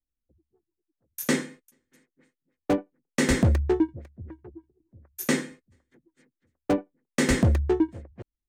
Massive Loop -43
An weird experimental loop with a minimal touch created with Massive within Reaktor from Native Instruments. Mastered with several plugins within Wavelab.
120bpm, drumloop, experimental, loop, minimal